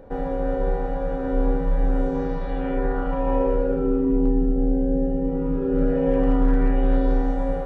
reverberated version of risedrone